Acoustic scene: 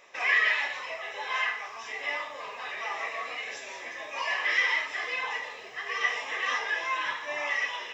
crowded indoor